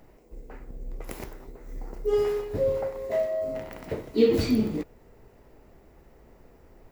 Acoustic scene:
elevator